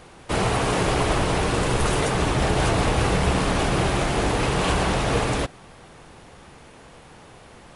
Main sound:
rain